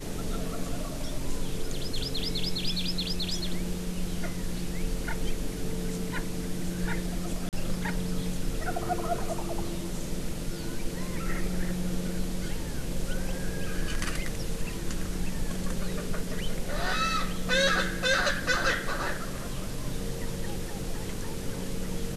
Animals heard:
Chinese Hwamei, Erckel's Francolin, Hawaii Amakihi, Wild Turkey